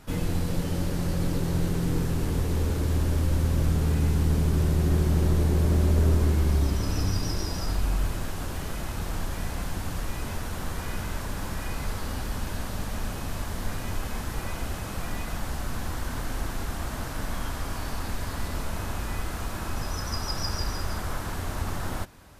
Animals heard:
Hermit Thrush, Red-breasted Nuthatch, Yellow-rumped Warbler